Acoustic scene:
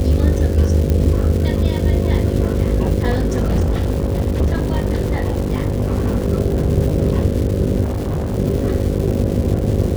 bus